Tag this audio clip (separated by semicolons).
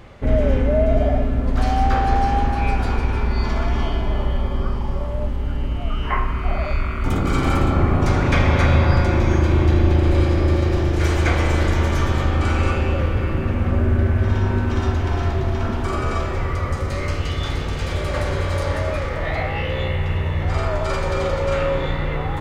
birds; atmospheric; ambient; abstract; ambience; atmosphere; electronic; soundscape; piano-string; waterphone